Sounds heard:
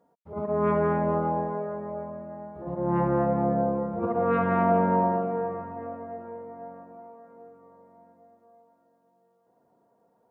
brass instrument, musical instrument, music